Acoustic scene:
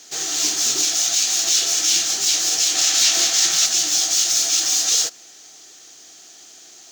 restroom